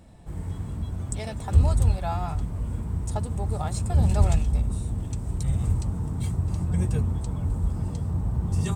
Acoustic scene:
car